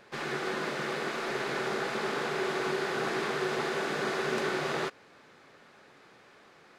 Making tea from filling the kettle to pouring the hot water into two mugs.
Pair of Lom Usi microphones attached to a Zoom H5 recorder.
kettle, making-tea